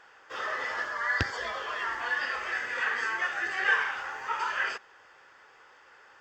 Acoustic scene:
crowded indoor